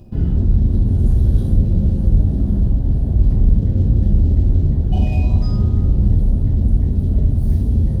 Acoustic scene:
car